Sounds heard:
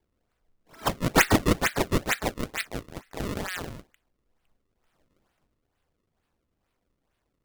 laughter, human voice